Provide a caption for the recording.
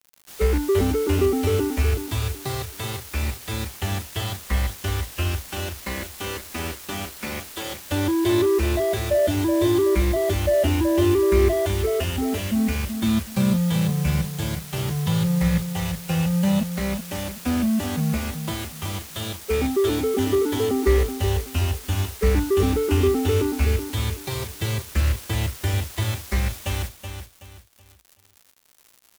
Lost Moon's -=- Anti Gravity Burial
2013, 8bit, blix, chip, cosmic, laboratory-toy-toons, nintendo-sounding